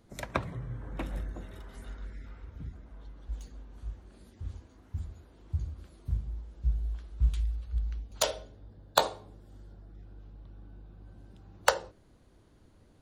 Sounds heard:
footsteps, light switch, window open close